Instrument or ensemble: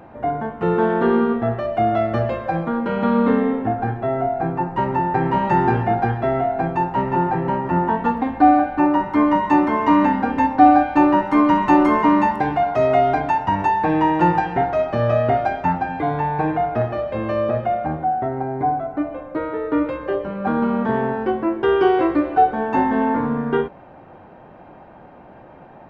solo piano